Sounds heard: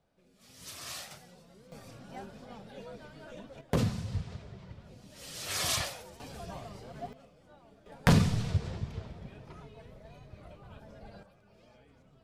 fireworks, explosion